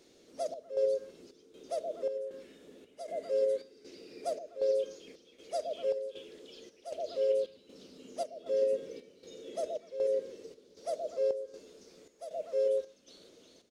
cuckoo close 2007 05 23
Very close common cuckoo (bird of the Year 2008 in Germany) on a may afternoon in a natural wetland reserve north of Cologne. I attracted him by reproducing its call blowing into my hands well hidden under a dense bush. Notice that the first part of the call sounds a bit hoarse when the bird is close. Vivanco EM35, preamp into Marantz PMD671. Low frequencies filtered.
nature, bird, forest, spring, field-recording